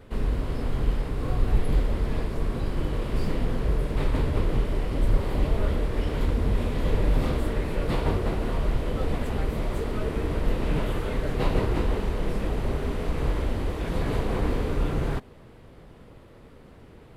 2100 AMB NewYork Subway Station inside
little ambience in OKM binaural from a subway station in new york